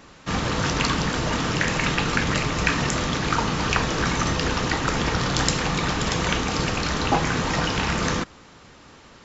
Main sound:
pump